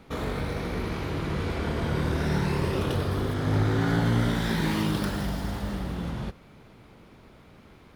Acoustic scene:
street